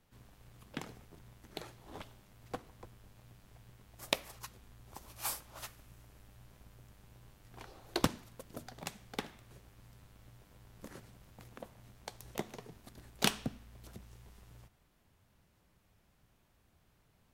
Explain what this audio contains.
Me opening and closing the B1 microphone case and adding a signature snap close at the end for all your small case opening and closing needs.
open, case, snap, microhone, latch